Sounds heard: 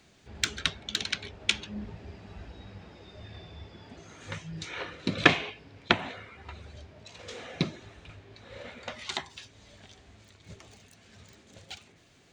keyboard typing, wardrobe drawer open close